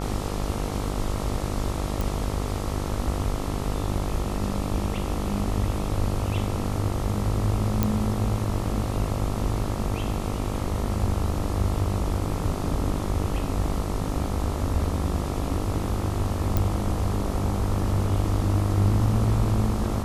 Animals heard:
Great Crested Flycatcher